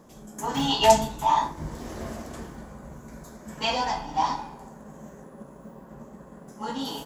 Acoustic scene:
elevator